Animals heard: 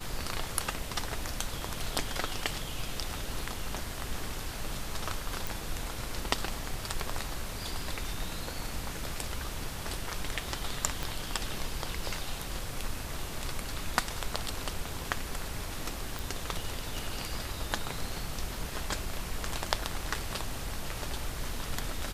Eastern Wood pewee, Ovenbird, Veery